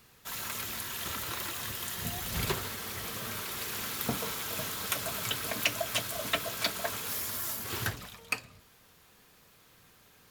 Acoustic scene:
kitchen